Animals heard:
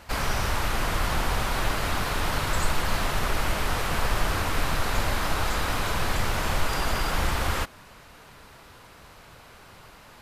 Black-throated Blue Warbler, Black-throated Green Warbler